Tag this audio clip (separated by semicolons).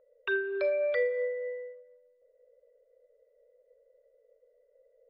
notification; ring; message; chat; alert; phone; doorbell